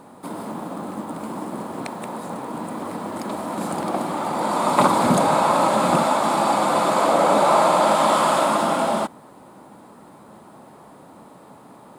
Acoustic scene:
car